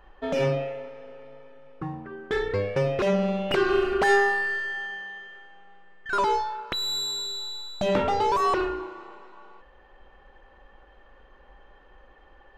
Perky Aalto
Created in the soft synth Aalto as an up tempo finger exercise for the arthritic keyboard player.
Aalto, electric